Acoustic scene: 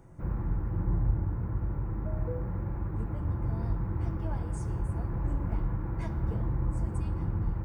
car